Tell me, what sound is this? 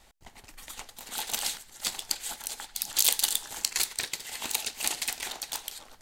Taking the medicine sachets out of a box. Recorded with Zoom's H6 stereo mics in a kitchen. I only amplified the sound.
sachets, field-recording, medicine, plastic, foley, box, paper, pills